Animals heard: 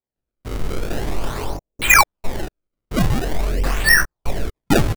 Yellow-backed Oriole